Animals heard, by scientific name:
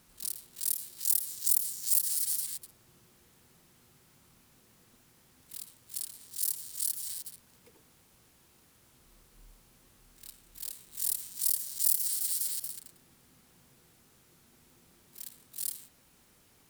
Chorthippus dorsatus